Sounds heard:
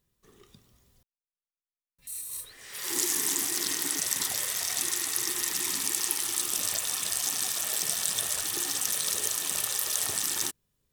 sink (filling or washing), water tap and faucet, liquid, domestic sounds and home sounds